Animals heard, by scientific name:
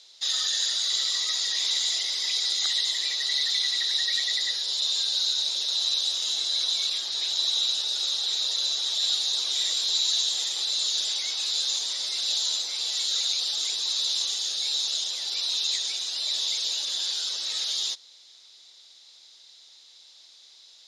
Psaltoda plaga